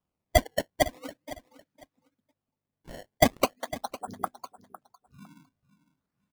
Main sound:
laughter